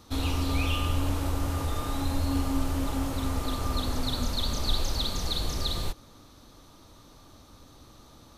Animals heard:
Eastern Wood pewee, Ovenbird, Scarlet Tanager